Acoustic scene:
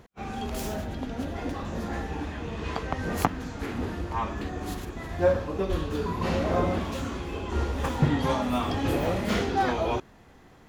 restaurant